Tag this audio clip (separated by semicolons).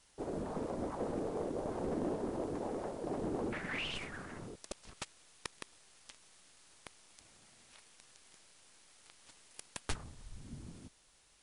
neural; recurrent; generative; char-rnn; network